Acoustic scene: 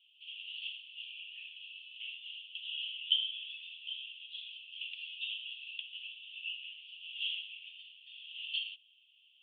restaurant